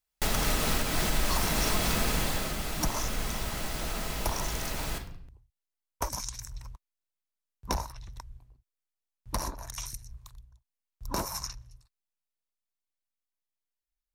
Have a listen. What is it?
Hit sound
gore, hit, hurt, meat